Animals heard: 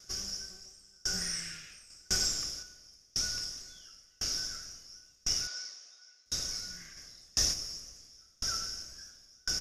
White-throated Toucan